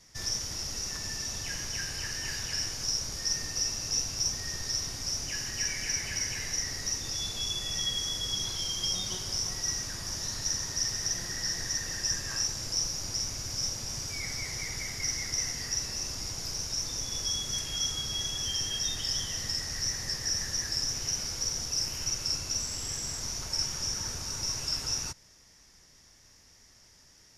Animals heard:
Amazonian Grosbeak, Buff-throated Woodcreeper, Little Tinamou, Screaming Piha, Solitary Black Cacique, Thrush-like Wren, unidentified bird